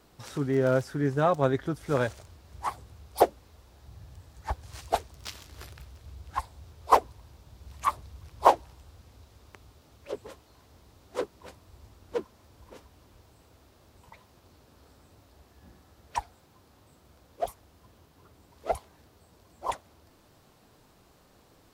Woosh Fleuret Escrime B
Raw serie of wooshes made in mono, with two different foil, recorder with a Mixpre10T and a MKH8060